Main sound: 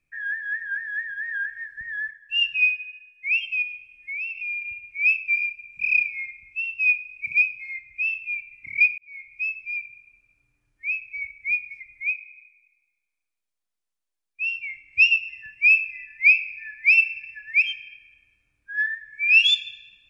bird chirp